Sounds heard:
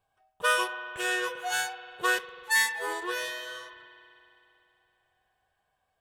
harmonica, musical instrument, music